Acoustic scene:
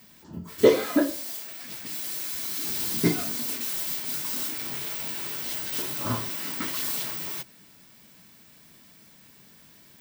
restroom